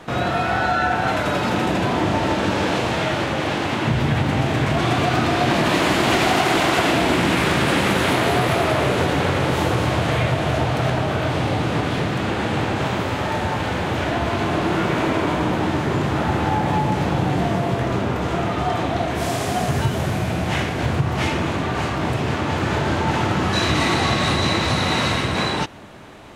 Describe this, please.
Wooden coaster
The sounds of a wooden roller coaster.
roller, amusement, Achterbahn, themepark, atmosphere, wooden, coaster, park, thrill, environment, wood